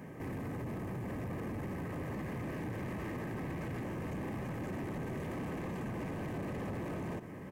Wind blowing through trees in my woods.
tree, blow, wind